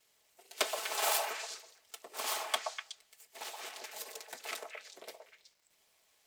Sounds of dragging a cardboard box with some dumbbells inside. Recorded on Blue Yeti.
box, cardboard